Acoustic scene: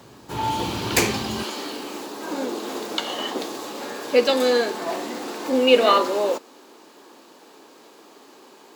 restaurant